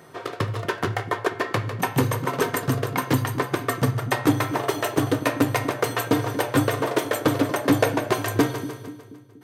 diffrent type of Percussion instrument of darbouka :
ayyoub/darij/fellahi/malfuf/masmudi-kibir/masmudi-sagir/rumba-.../Churchuna/Dabkkah/Daza/
130-bpm, percussion-loop, rubbish, loops